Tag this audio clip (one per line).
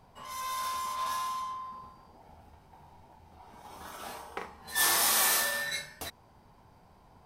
industrial
iron
metal
rubbed